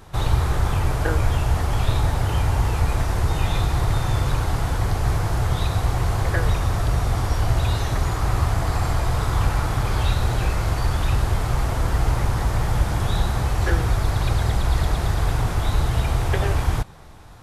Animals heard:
American Robin, Blue Jay, Eastern Towhee, Swamp Sparrow